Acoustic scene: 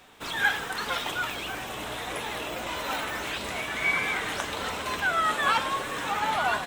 park